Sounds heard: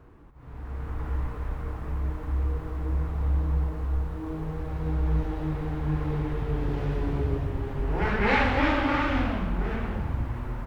motorcycle, accelerating and revving and vroom, motor vehicle (road), vehicle, engine